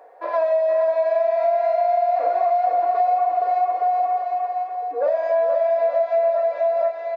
muezzin speaker nah
muezzin through speaker recorded in mirleft 2012
info from BACKLASH12:
"""this is called "azaan" the imaam of the masjid(mosque) recite it to let all know that it's time for Namaz"""
field-recording, muezzin, Namaz, mirleft, masjid, speaker, azaan